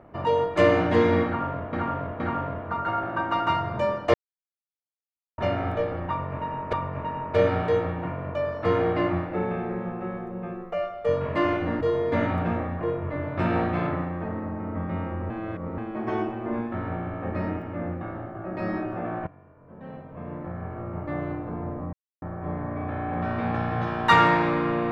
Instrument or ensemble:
solo piano